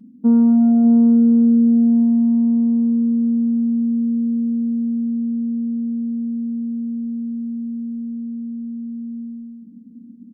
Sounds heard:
bass guitar, guitar, plucked string instrument, musical instrument, music